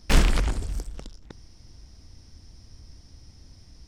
An edited, impactful sound of concrete or the "boulder crashing noise" made from playing with the now demolished bits of rebar, concrete and dangerous refuse near Glasgow, Maxwell Drive. This recording was fairly difficult to attain and required layering, use of EQ to cut out the motorway sound.
2021: Nothing is left of the buildings except the flats are now apartments. So this sample is a bit of history.